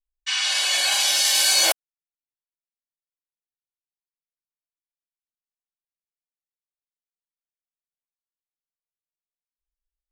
Rev Cymb 25
Reverse Cymbals
Digital Zero